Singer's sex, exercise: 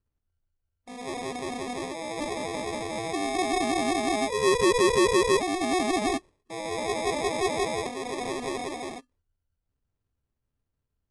female, arpeggios